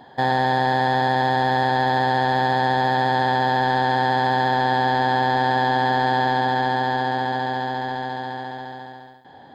Long Uh
"uh," sound. manipulated
voice, word, vocal, speech, stretched, ease, male